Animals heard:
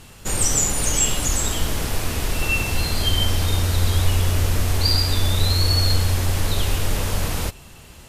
Blackburnian Warbler, Blue-headed Vireo, Eastern Wood pewee, Hermit Thrush